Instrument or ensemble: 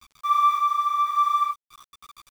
flute